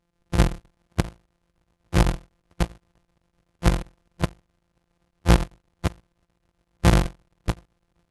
One Heartbeat Dragon other Creature
Dragon, etc, Heartbeat